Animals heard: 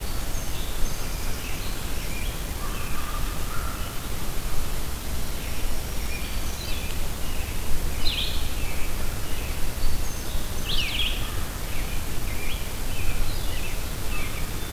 American Crow, American Robin, Black-throated Green Warbler, Red-eyed Vireo, Song Sparrow